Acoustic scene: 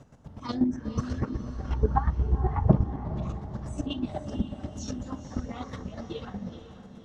bus